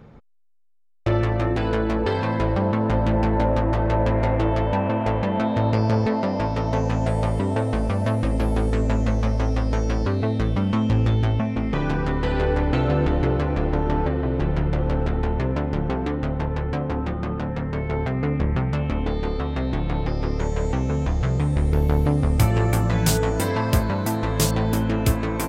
Berlin Town – Synthwave Track for Retrowave and Games
Berlin Town is a lush synthwave track that blends slow pop tempos with dreamy 80s synth textures.
Thank you for listening.
USAGE RIGHTS AND LIMITATIONS
ABOUT THE ARTIST:
Creatively influenced by the likes of Vangelis, Jean Michel Jarre, KOTO, Laserdance, and Røyksopp, Tangerine Dream and Kraftwerk to name a few.
USAGE RIGHTS AND LIMITATIONS:
Thank you for your cooperation.
Take care and enjoy this composition!